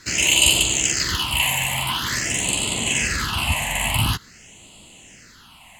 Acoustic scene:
street